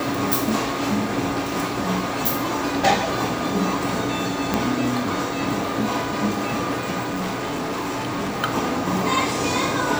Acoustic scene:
cafe